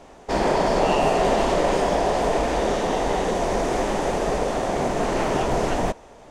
Subway Platform Noise with Passing Train
nyc, underground, train